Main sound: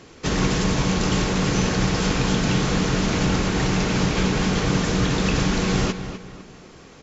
pump